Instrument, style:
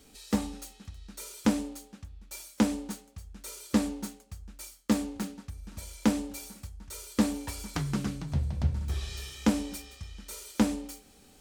drum kit, soul